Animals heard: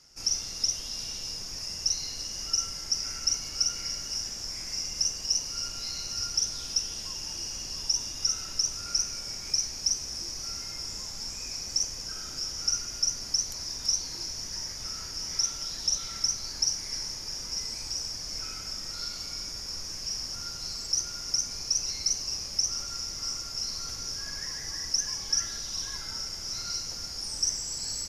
Dusky-capped Greenlet, Dusky-throated Antshrike, Golden-crowned Spadebill, Gray Antbird, Hauxwell's Thrush, Purple-throated Fruitcrow, White-crested Spadebill, White-throated Toucan, Wing-barred Piprites, unidentified bird